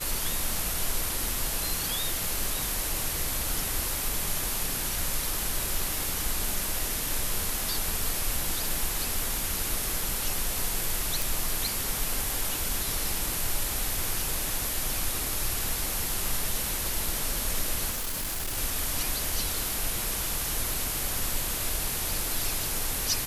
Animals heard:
Hawaii Amakihi, House Finch